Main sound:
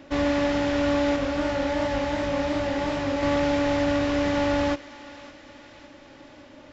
fan